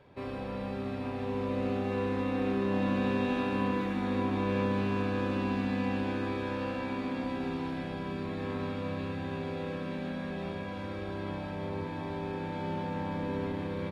wttmd stringquartet 2layers
The Hague String Variations played some pieces of a composition of mine in 2007. This is part of the introduction and recorded at an exercise session. It was played twice and the two tracks were added on top of each other to make it a bit 'fuller'. Also a reverb was added. This sample was later used as a 'building block' for some electronic music processing work.
atmosphere, cluster, drone, quartet, slow, soundtrack, string